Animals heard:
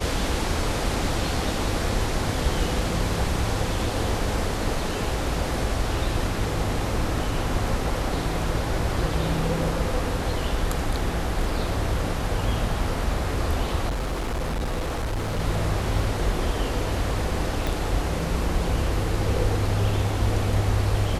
Red-eyed Vireo